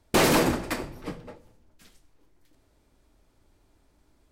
One of a pack of sounds, recorded in an abandoned industrial complex.
Recorded with a Zoom H2.
clean, industrial, city, percussive, urban, metallic, field-recording, percussion, metal, high-quality